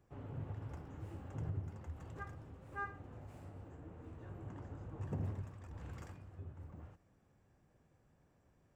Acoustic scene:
bus